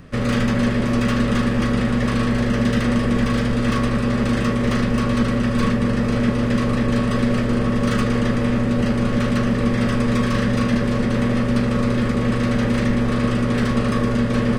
An old heater fan.